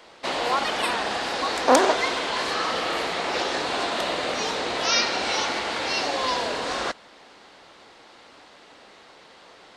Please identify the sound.
washington naturalhistory fart
A brilliant historical sound of flatulence captured with DS-40 and edited in Wavosaur.
road-trip, summer, travel